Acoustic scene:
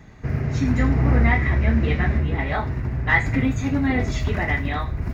bus